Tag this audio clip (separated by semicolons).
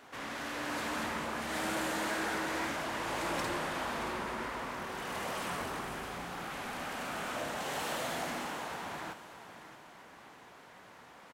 road; traffic; street; cars